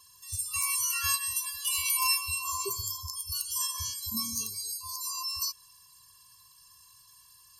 This is a foreground sound. This is the sound of Chinese Iron Balls. It is a metal and heavenly sound. They have been cleaned noise that was in the sound. The sound has been recorded with a Zoom H4n recorder.
balls, chinese, clang, heavenly, iron, metal, metallic, ting